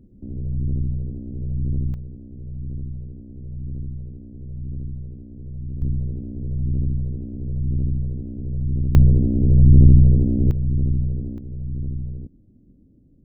Electric background, where you can hear a very similar motor with electromagnetic noise interference.